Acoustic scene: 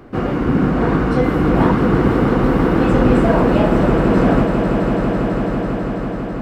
subway